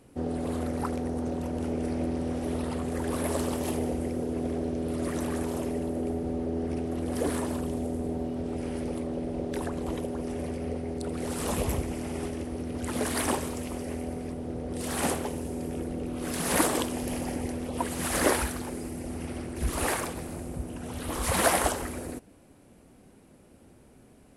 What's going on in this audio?
Motor Boat Sound Effect
Small Boat Engine
Hi friends, YOU ARE INVITED to check out the video of this sound
machine, boat